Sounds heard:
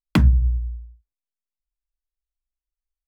bass drum, drum, percussion, musical instrument, music